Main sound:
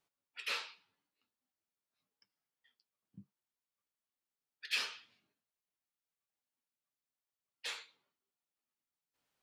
sneeze